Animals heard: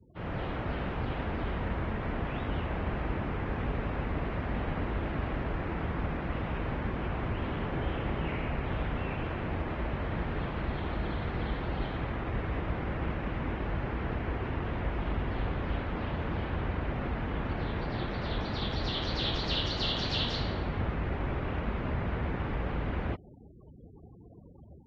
Ovenbird, Red-eyed Vireo, Scarlet Tanager